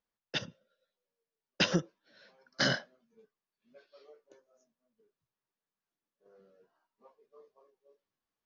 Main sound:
cough